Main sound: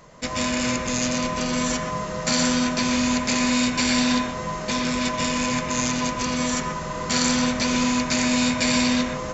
slide rail